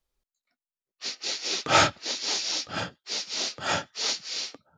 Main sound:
sniff